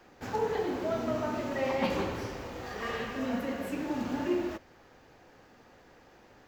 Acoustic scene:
crowded indoor